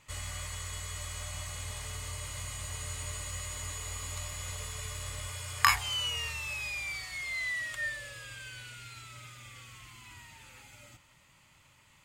Quantum Fireball EX - 5400rpm - BB
A Quantum (G3 PowerMacs came with them) hard drive manufactured in 1998 close up; spin up and spin down.
(FIREBALL EX6.4A)